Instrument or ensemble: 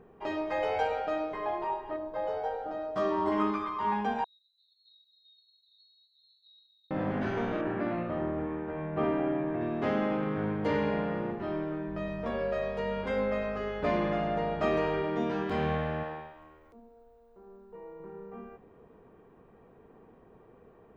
solo piano